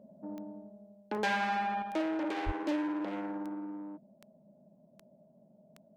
A melancholy synth loop that becomes filtered and distant.